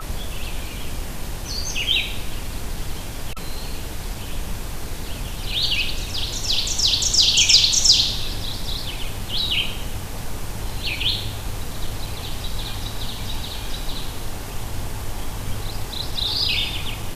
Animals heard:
Mourning Warbler, Ovenbird, Red-eyed Vireo